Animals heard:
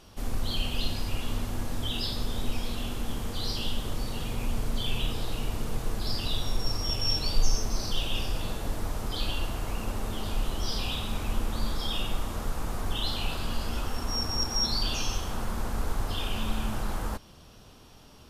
Black-throated Green Warbler, Red-eyed Vireo